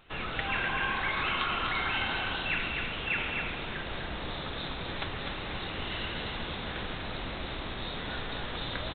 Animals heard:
Buff-breasted Wren, Mealy Parrot, Plumbeous Pigeon